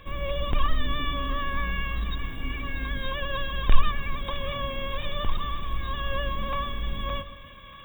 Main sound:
mosquito